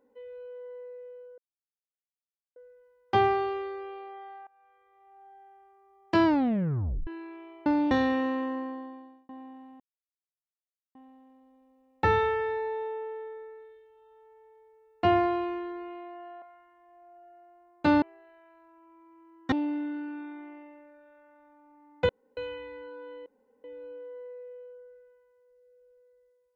B minor Locrian
locrian, minor